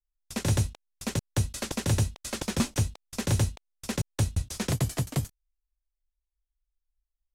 break beats loops 170